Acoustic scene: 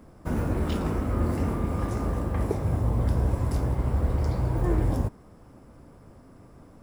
residential area